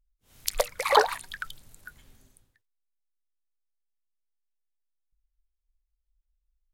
Water Splash in Lake 02
Splasing water in lake
Zoom H4N Pro + accusonus Noise Remover
liquid, dripping, drip, wet, splash, drop, gurgle